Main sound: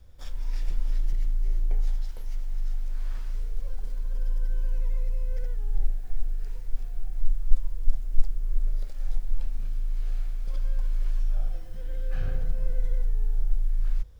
mosquito